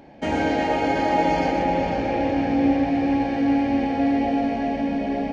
A mixture of choirs and synthesised sounds - one of many I have made for use as intros/backgrounds to give an unearthly feel. Part of my Atmospheres and Soundscapes pack which consists of sounds designed for use in music projects or as backgrounds intros and soundscapes for film and games.